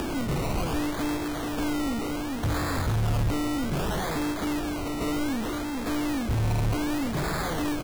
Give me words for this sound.
Reggae Loop
Plucky, Guitar, Reggae, Dubstep, Loop